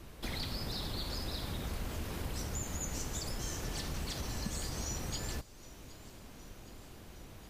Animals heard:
Red-faced Crombec